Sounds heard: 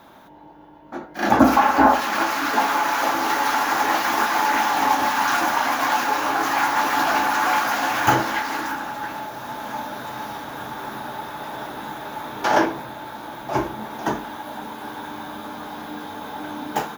door open close, light switch, toilet flushing